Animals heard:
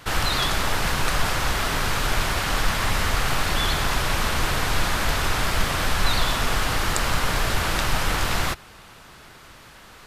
Blue-headed Vireo